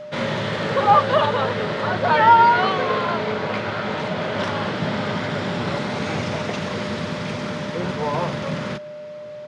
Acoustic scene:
street